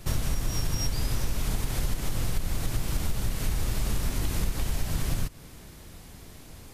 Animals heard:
Black-throated Green Warbler